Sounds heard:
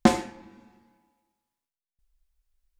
snare drum, drum, percussion, musical instrument, music